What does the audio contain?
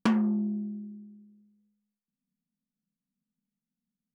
TT08x08-VLP-Hd-v09
A 1-shot sample taken of an 8-inch diameter, 8-inch deep tomtom, recorded with an Equitek E100 close-mic and two Peavey electret condenser microphones in an XY pair. The drum was fitted with a Remo coated ambassador head on top and a Remo clear diplomat head on bottom.
Notes for samples in this pack:
Tuning:
VLP = Very Low Pitch
LP = Low Pitch
MLP = Medium-Low Pitch
MP = Medium Pitch
MHP = Medium-High Pitch
HP = High Pitch
VHP = Very High Pitch
Playing style:
Hd = Head Strike
RS = Rimshot (Simultaneous head and rim) Strike
Rm = Rim Strike